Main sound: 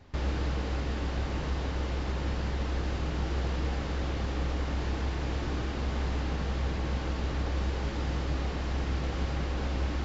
fan